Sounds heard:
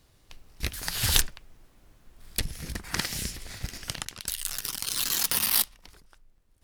tearing